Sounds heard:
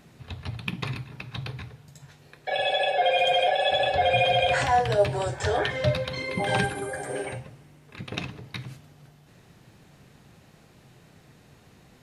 keyboard typing, phone ringing